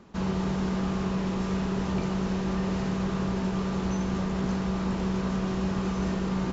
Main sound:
pump